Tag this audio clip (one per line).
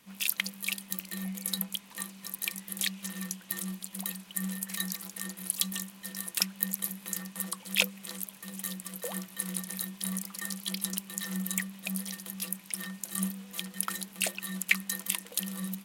river
water
waves
nature
ambient
drop
splash
field-recording
trickle
babbling
stream
relaxing
splashing
gurgling
relaxation
gurgle
flow
creek
flowing
fountain
liquid
brook